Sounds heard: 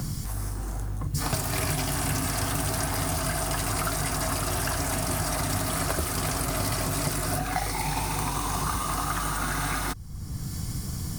running water